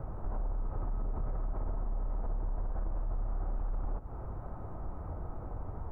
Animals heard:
Red-breasted Nuthatch